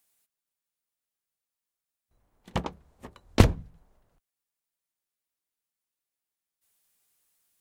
Close perspective, inside